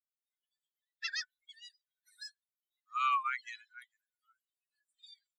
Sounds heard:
gull and seagull, bird, wild animals, animal